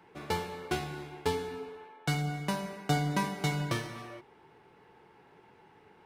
City Wind Synth Loop 1
Wide wandering synth melody made with FM synthesis.
[BPM: 110]
[Key: G minor]
110, 110-bpm, City, City-Wind, FM, FM-Synthesis, Frequency-modulation, G, Loop, Synth, Synth-Loop, Wind, bass, bpm, electronic, g-minor, harmonic, hybrid, key, key-of-g, minor, operator, rich, rich-timbre, stereo, thick, wide